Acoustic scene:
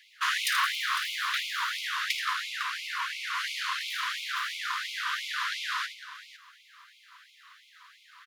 subway station